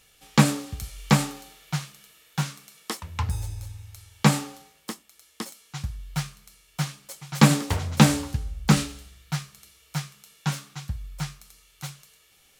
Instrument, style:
drum kit, rock